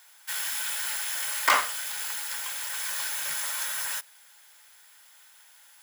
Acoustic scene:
restroom